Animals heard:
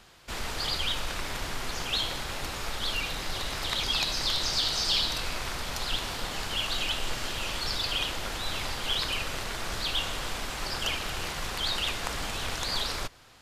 Ovenbird, Red-eyed Vireo